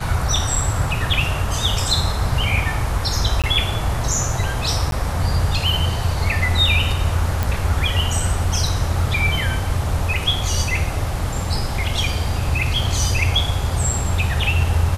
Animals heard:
Gray Catbird